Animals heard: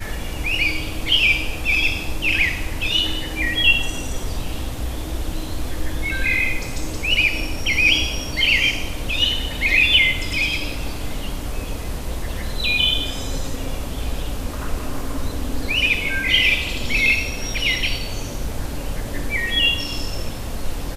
American Robin, Black-throated Green Warbler, Eastern Wood pewee, Wood Thrush